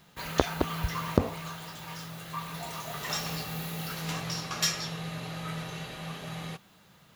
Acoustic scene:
restroom